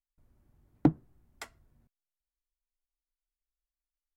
Speaker Turn OFF
Turning off a speaker
off, speaker, turn